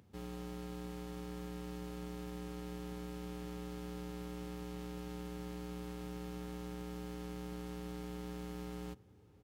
Phone transducer suction cup thing on various places on an alarm clock radio, speakers, desk lamp bulb housing, power plug, etc. Recordings taken while blinking, not blinking, changing radio station, flipping lamp on and off, etc.
buzz, electricity, electro, hum, magnetic, transducer